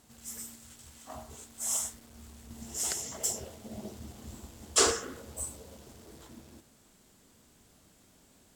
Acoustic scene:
elevator